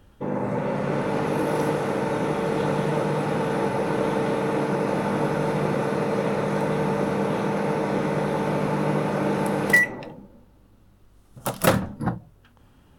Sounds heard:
microwave